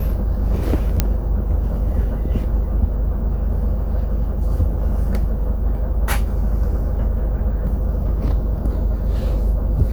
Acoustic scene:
bus